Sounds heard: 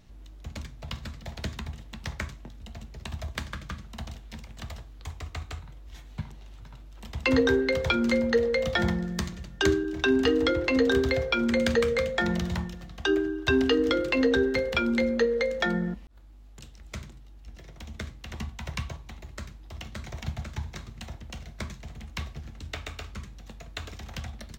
keyboard typing, phone ringing